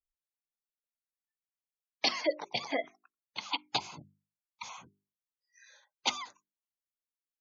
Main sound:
cough